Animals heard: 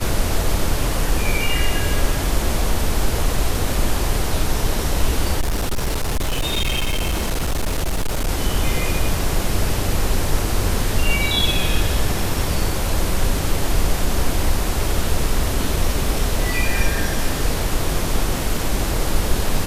Black-throated Green Warbler, Wood Thrush